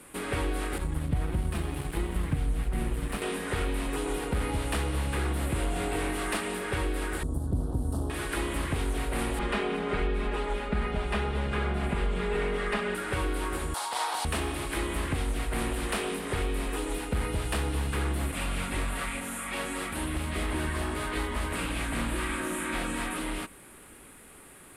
EDM Sample 2
An EDM beat. This sound would probably work best in dance/DJ/EDM songs. It's really cool-sounding. This sound was created with Groovepad.
beat, beat-drop, build-up, buildup, dance, dj, drop, drop-beat, dub, dub-step, dubstep, edm, effect, electronic, fx, glitch-hop, groove, house, melody, music, rave, rythm, song